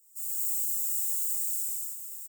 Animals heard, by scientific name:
Conocephalus fuscus